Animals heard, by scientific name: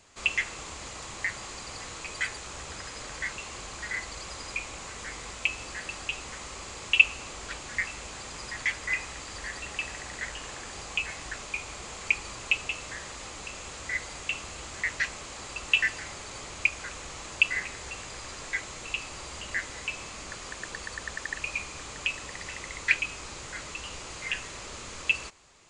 Boana bischoffi, Sphaenorhynchus surdus